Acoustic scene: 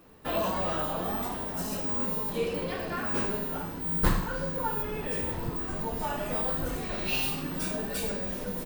cafe